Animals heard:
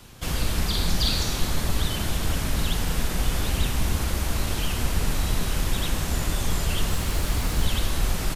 Blackburnian Warbler, Ovenbird, Red-eyed Vireo